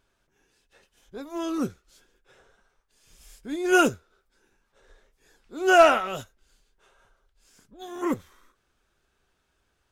Fight Reaction Person 1
Male 65 y.o
punches, pain, fighting, aggression, hit, angry breath.
breathing, aggression, pain, fighting, attack, hit, angry, punches